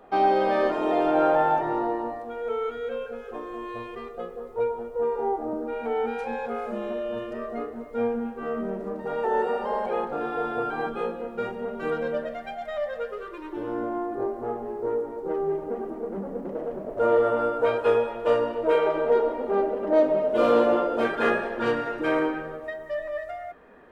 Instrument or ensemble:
wind octet